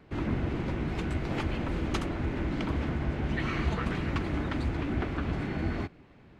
Norwegian aircraft landing at Arlanda Airport.